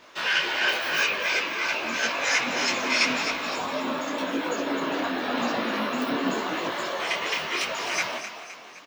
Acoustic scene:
park